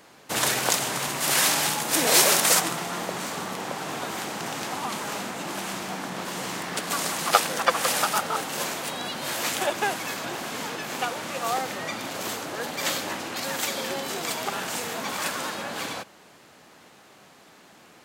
Park ambiance
This was recorded in a park in Westminster London
London, Countryside, Park, Public, Field-Recording, Duck, Ducks, Country, Ambiance, Pond, Atmosphere, Lake, Birds